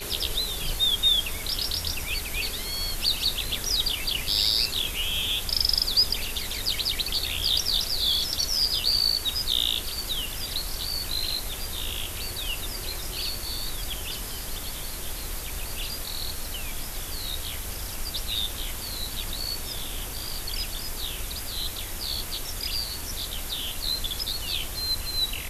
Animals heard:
Eurasian Skylark